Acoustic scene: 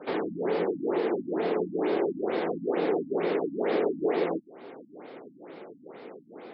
subway